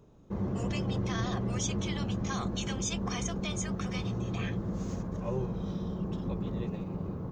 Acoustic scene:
car